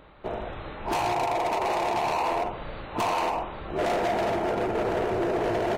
fart montage 3 resampled 2
beat, farting, flatulation, growl, laser, noise, poot, warcraft, world, wow